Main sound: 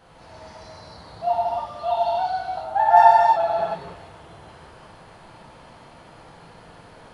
bird chirp